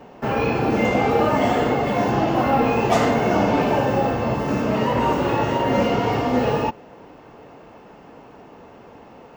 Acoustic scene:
crowded indoor